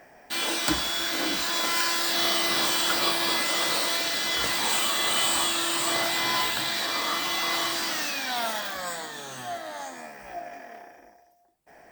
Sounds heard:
vacuum cleaner